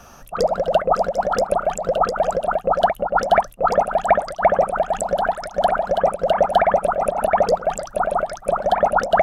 hg bubbling 2
Bubbles piped through HourGlass.
boiling, bubbles, bubbling, drip, dripping, drops, liquid, water